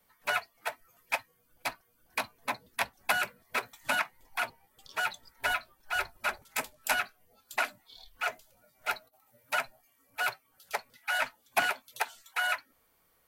CD Seeking, faint mouse clicks
cd drive in USB disc drive (repackaged "hp DVDRAM GU90N" laptop drive) seeking around music but cut to just the seek noises, some mouse clicks may be heard but most of them have no clicks
recorded on Blue Yeti in omnidirectional mode and denoised in RX 8
cd, cdr, cd-rom, computer, disc, dvd, seek, whirr